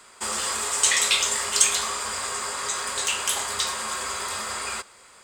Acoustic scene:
restroom